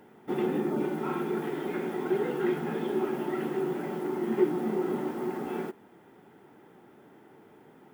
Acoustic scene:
park